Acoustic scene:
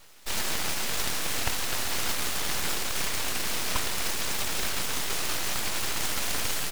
park